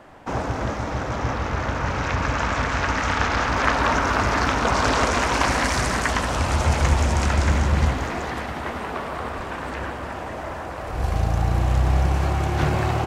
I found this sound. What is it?
Country Highway 001
This is a corner in a small country town with light traffic. Trucks and cars and pickups pass by.
Recorded with: Sound Devices 702T, Sanken CS-1e